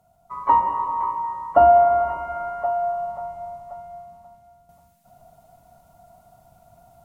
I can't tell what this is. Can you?
Mellow piano phrase, 4 notes descending, part of Piano moods pack.
calm, mellow, mood, phrase, piano, reverb